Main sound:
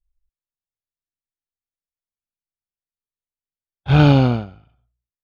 sigh